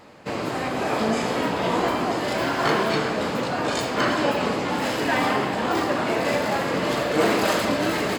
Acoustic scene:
restaurant